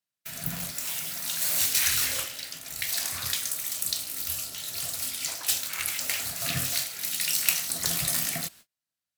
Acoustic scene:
restroom